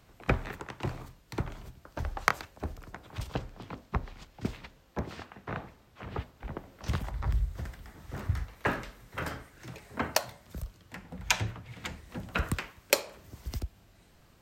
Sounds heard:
door open close, footsteps, light switch